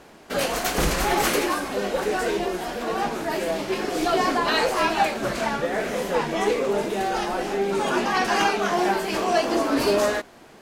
crowd int high school hallway lockers medium busy